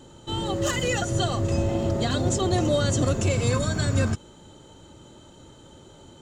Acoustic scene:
car